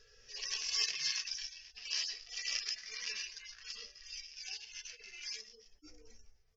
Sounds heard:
crumpling and crinkling